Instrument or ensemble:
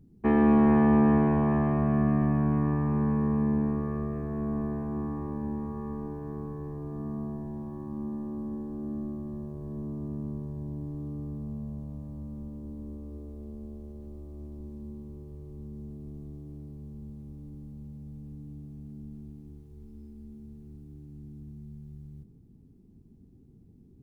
grand piano